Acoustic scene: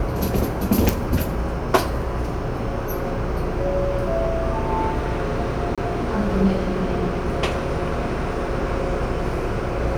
subway